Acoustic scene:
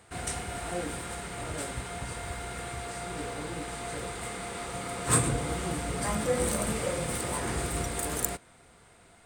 subway